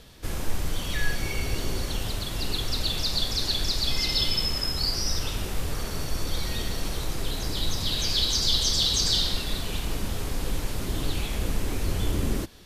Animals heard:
Black-throated Green Warbler, Dark-eyed Junco, Ovenbird, Red-eyed Vireo, Wood Thrush